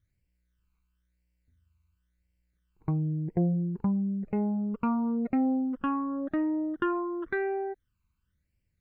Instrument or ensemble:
electric guitar